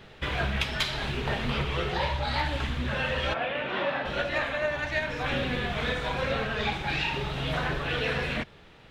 GRabación de una taqueria nocturna. Field-recording of a night taqueria
restaurant, restaurante, taqueria